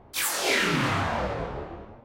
Long (duration) laser shot